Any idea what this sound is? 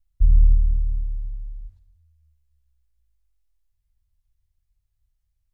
kik4a-dry
drum, experimental, hits, idm, kit, noise, samples, sounds, techno